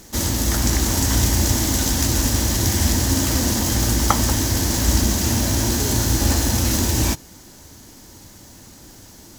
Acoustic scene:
restaurant